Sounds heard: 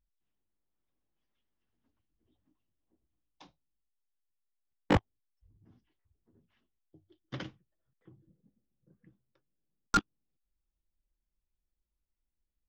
footsteps, light switch, window open close